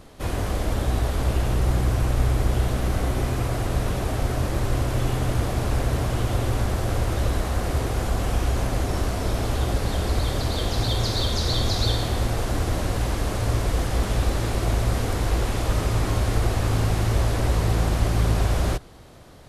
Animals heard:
Ovenbird